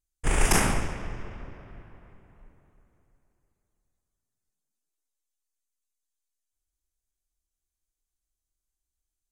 Something very mechanical sliding in a hangar
mechanical, echo, close, fx, mech, door